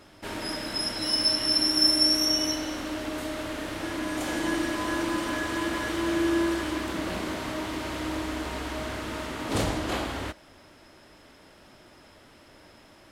Busy subway station in Paris, recorded with Zoom H2n